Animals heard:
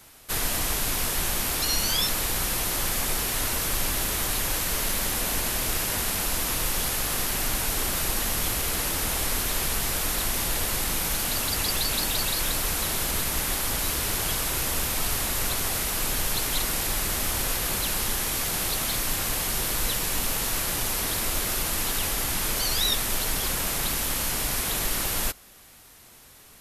Hawaii Amakihi, House Finch